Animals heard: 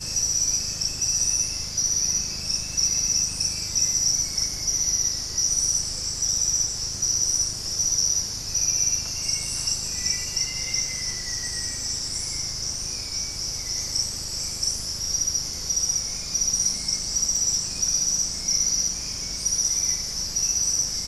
Black-faced Antthrush, Hauxwell's Thrush